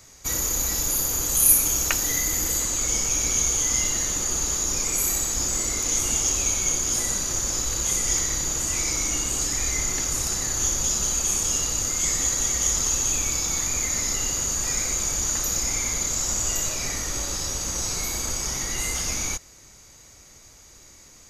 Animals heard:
Hauxwell's Thrush, unidentified bird